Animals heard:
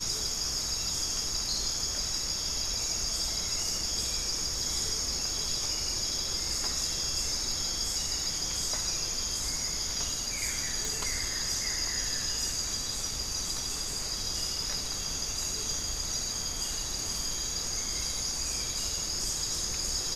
Amazonian Motmot, Buff-throated Woodcreeper, Hauxwell's Thrush